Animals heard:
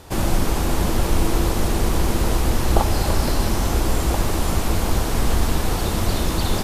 Black-throated Blue Warbler, Ovenbird